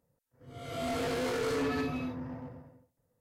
Again, this is a plastic soda straw in a 32-oz. plastic soft drink cup being scraped up and down in the lid, in my quest for a Godzilla/Cloverfield gigantic roaring monster sound. The lower sounds are pulling the straw out and the higher sounds are pushing the straw in. Recorded with a Logitech USB mic and run through Audacity with gverb and pitch changes. Some of the tracks (there are about 4 or 5) are also reversed.